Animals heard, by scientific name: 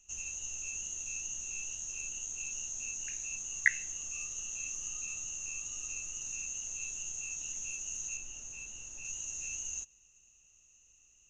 Leptodactylus podicipinus, Pithecopus azureus